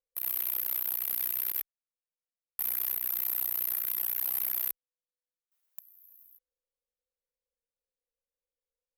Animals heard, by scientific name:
Tettigonia longispina